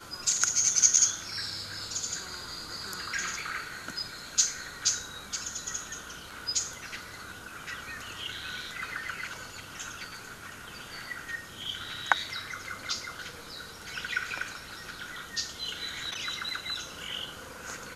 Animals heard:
Apapane, Hawaii Amakihi, Omao, Red-billed Leiothrix, Warbling White-eye